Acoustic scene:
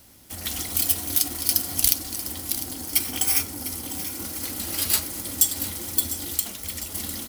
kitchen